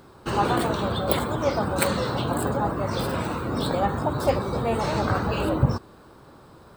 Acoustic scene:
park